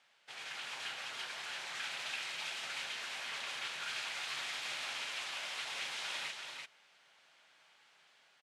DM House Sounds 002 Shower
Taking a shower in a bathtub in a very small bathroom.
foley, h4n, small, bath, human, zoom, shower, bathroom